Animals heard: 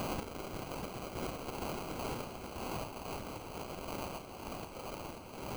Black-throated Blue Warbler, Ovenbird, Red-eyed Vireo